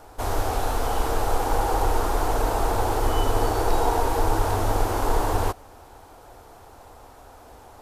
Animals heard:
Hermit Thrush